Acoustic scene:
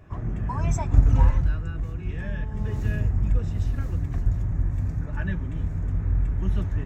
car